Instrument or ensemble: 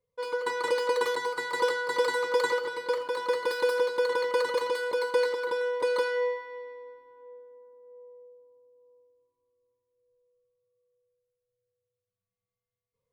dan tranh